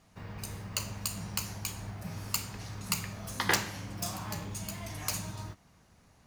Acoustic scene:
restaurant